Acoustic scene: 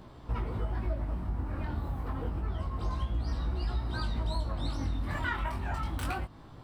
park